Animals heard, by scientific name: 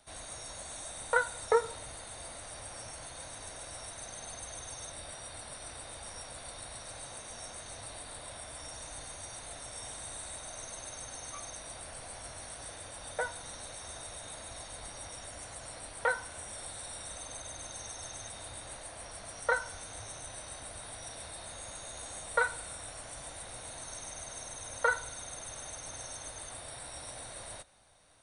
Boana albomarginata, Boana faber